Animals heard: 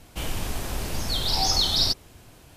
Common Raven, Common Yellowthroat, Red-eyed Vireo